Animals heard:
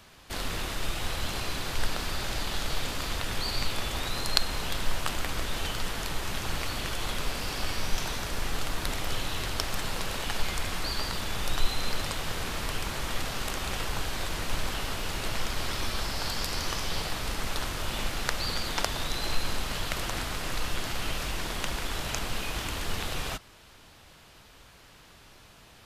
Black-throated Blue Warbler, Eastern Wood pewee, Ovenbird